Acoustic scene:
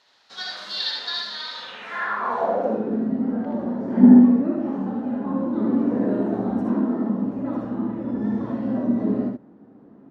crowded indoor